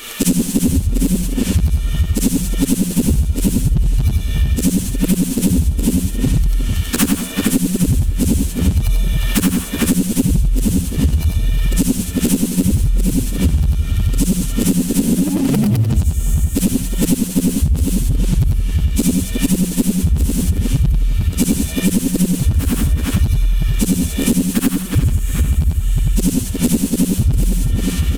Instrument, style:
drum kit, rock